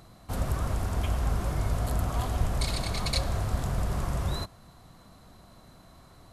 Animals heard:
Belted Kingfisher, Eastern Phoebe